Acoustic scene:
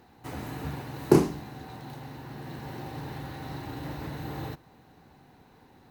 elevator